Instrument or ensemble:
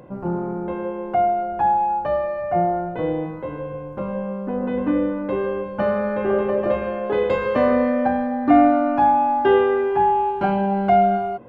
solo piano